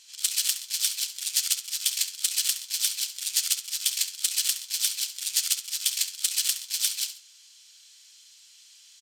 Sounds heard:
rattle (instrument), percussion, musical instrument, music